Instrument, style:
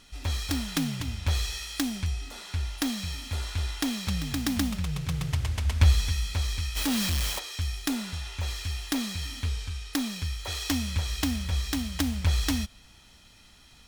drum kit, rock